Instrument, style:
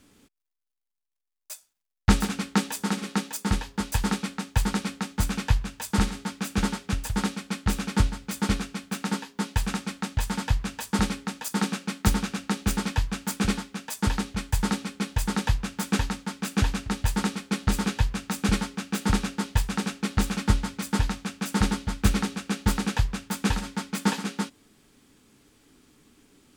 drum kit, latin